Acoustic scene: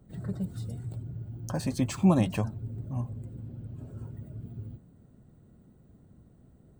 car